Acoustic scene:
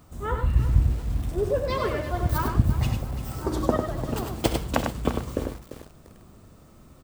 park